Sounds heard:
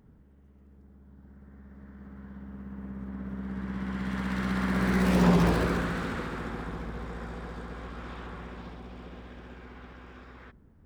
car passing by, engine, truck, motor vehicle (road), vehicle, car